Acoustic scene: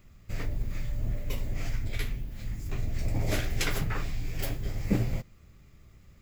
elevator